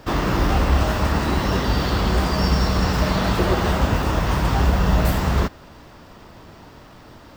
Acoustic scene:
residential area